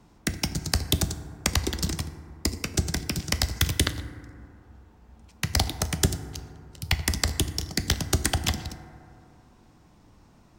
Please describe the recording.
The processing of typing an idea...
computer, keyboard, typing